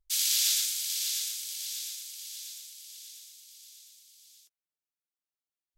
Noisy "tsch" sound run through delay.